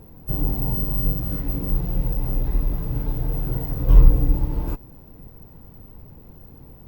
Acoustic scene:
elevator